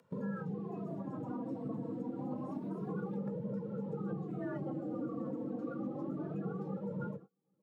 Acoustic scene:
car